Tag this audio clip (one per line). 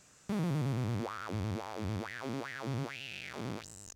sound
hardware
japan
electronic
sx-150
kit
synth
gakken
toy
analog
noise